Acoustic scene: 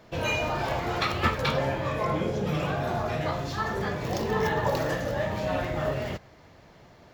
restaurant